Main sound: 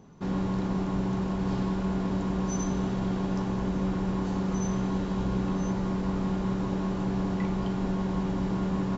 pump